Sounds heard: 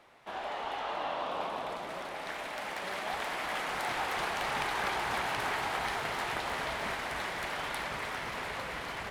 cheering, human group actions